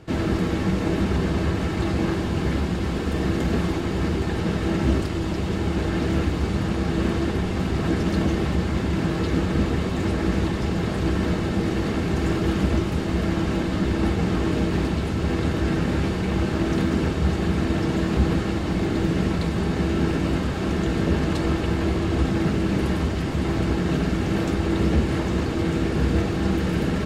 A short extract of our dishwasher at work.
Recorded with Zoom H6 recorder and Rode NTG-2 Shotgun Microphone. Cleaned and edited with Reaper.
cleaning, dishwasher, machine, wash, washer, washing, water